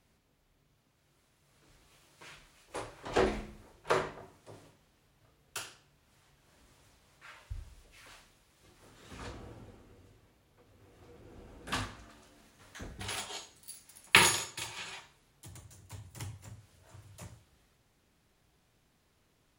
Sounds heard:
door open close, keyboard typing, keychain, light switch, wardrobe drawer open close